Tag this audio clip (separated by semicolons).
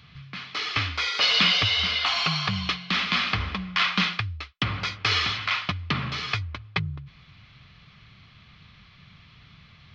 75bpm; drumloop; 4